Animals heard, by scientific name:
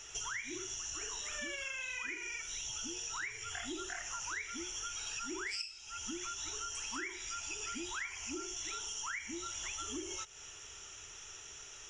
Dendropsophus minutus, Leptodactylus fuscus, Leptodactylus labyrinthicus, Physalaemus albonotatus, Physalaemus nattereri